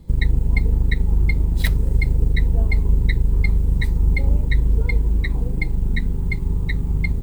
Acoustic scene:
car